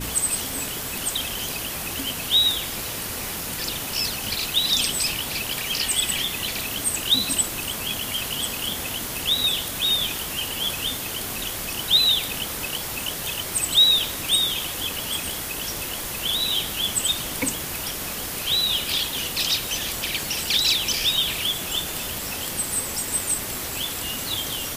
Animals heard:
Red-backed Scrub-Robin, Yellow-breasted Apalis